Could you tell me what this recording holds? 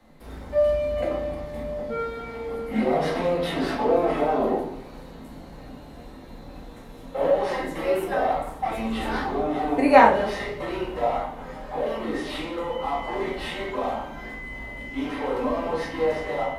airport ambient sound
ambient sound at São Paulo airport, Brazil
airport, call, flight, sound